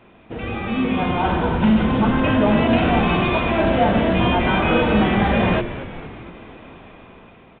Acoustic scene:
cafe